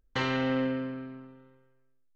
layer of piano